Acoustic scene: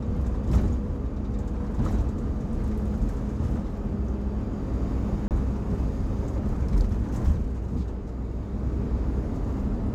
bus